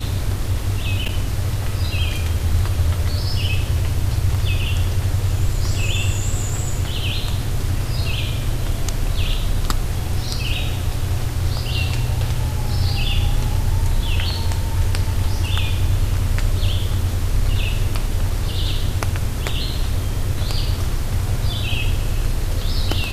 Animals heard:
Black-and-white Warbler, Red-eyed Vireo